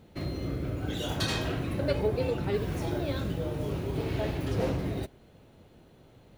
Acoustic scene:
restaurant